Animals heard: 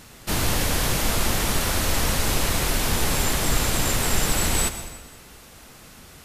Golden-crowned Kinglet